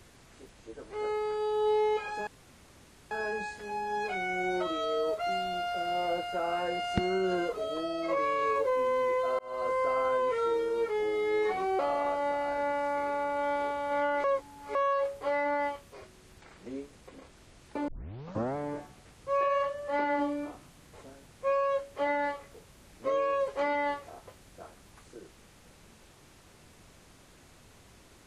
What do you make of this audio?
kid practicing violin under the supervision of an elder teacher. gulang-yu island southern china
violin, gulang-yu, field-recording